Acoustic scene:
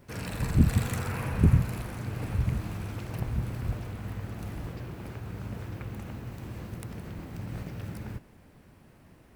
residential area